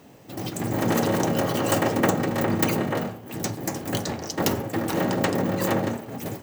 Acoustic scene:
restroom